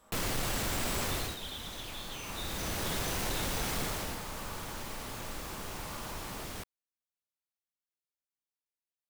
A spring day in late March 2008 at Skipwith Common, Yorkshire, England. The sounds of a chaffinch, a Great Tit, a wren and general woodland sounds including a breeze in the trees and distant traffic.